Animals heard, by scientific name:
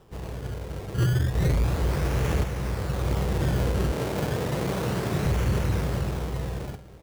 Chorthippus binotatus